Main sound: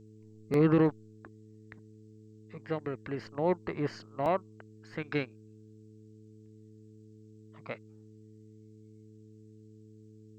sigh